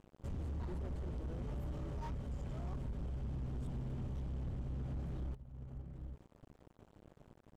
Recorded in Bangkok, Chiang Mai, KaPhangan, Thathon, Mae Salong ... with a microphone on minidisc
thailand, street, machines, temples